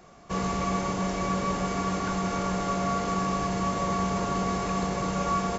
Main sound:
pump